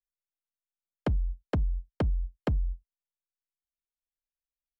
Kick Loop 1
A medium length dance kick drum loop with a quick attack and little noise or distortion.
Dark, Drum, Bass, Tech-House, Thud, Tech, Thick, Drums, Dance, Shrap, Kick, Big-Room, Quick, Big, Drum-Loop, Heavy, 4x4, Loop, House, Bass-Heavy, Bass-Drum, EDM, Kick-Drum, Techno, Deep